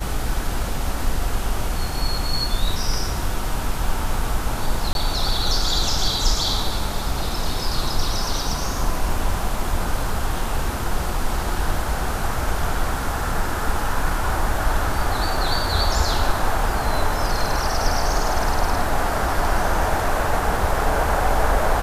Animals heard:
Black-throated Blue Warbler, Black-throated Green Warbler, Chipping Sparrow, Hooded Warbler, Ovenbird